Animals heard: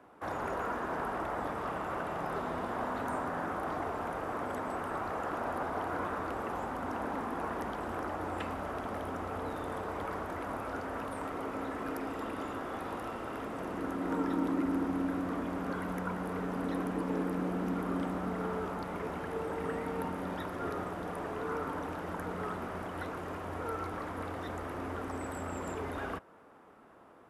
American Crow, Canada Goose, Golden-crowned Kinglet